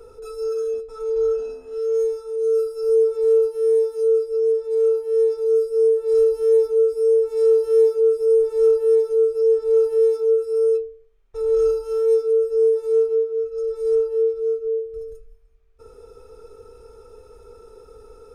Laargo crecendo
ring, clang, clink, tinkle, violin